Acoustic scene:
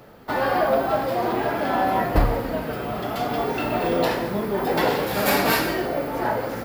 cafe